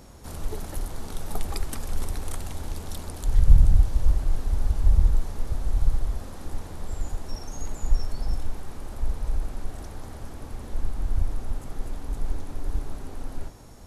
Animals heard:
Brown Creeper